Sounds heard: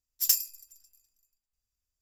tambourine, percussion, musical instrument, music